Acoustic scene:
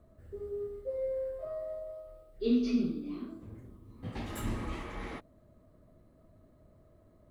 elevator